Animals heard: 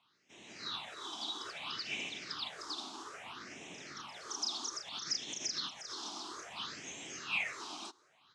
Black-and-white Warbler, Ovenbird, Red-eyed Vireo, Veery